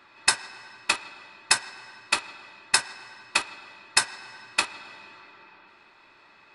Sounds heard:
tick-tock, clock, mechanisms